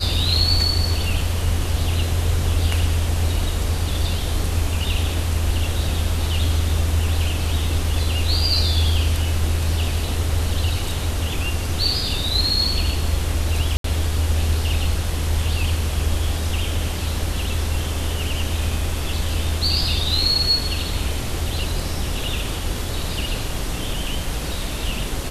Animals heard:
Eastern Wood-Pewee, Red-eyed Vireo